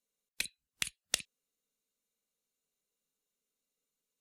Different Click sounds
Click, lego, stone